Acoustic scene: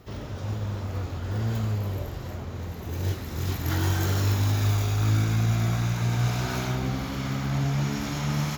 street